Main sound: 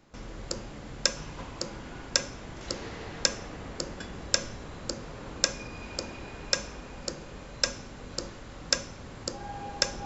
valve